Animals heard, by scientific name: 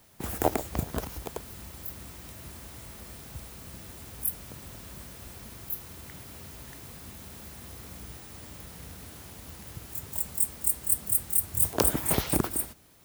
Pholidoptera aptera